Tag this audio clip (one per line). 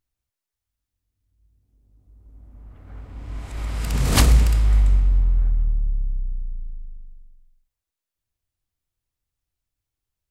bass
door
drop
FX
reverse
SFX
slamming
wooden